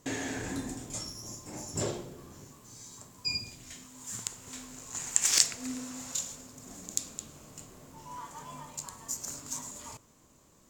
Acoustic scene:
elevator